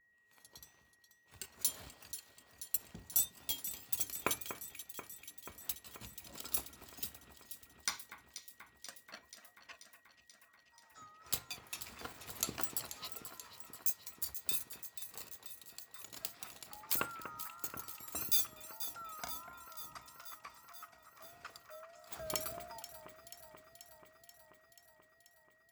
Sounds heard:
cutlery dishes, phone ringing